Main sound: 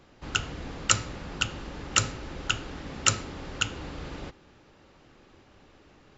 valve